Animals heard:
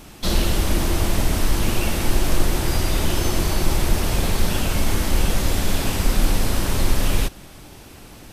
Hermit Thrush, Ovenbird, Red-eyed Vireo